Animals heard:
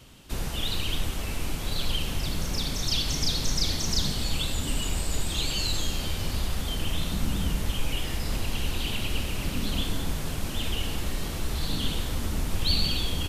American Robin, Black-and-white Warbler, Eastern Wood pewee, Ovenbird, Red-eyed Vireo